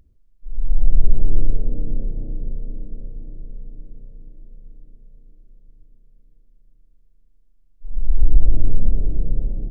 A dark suspenseful drone